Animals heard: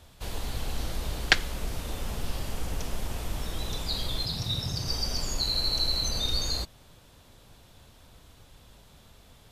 Winter Wren